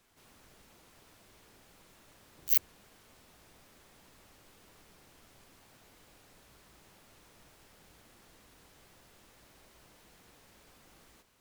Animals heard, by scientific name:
Phaneroptera falcata